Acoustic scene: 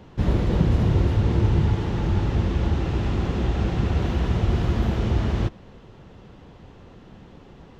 subway